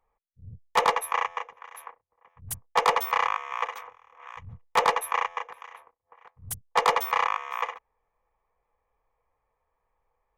Massive Loop -12
A four bar electronic loop at 120 bpm created with the Massive ensemble within Reaktor 5 from Native Instruments. A loop with an experimental feel. Normalised and mastered using several plugins within Cubase SX.
120bpm, electronic, experimental, loop, rhythmic